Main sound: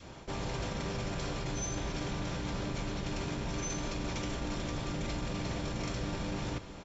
pump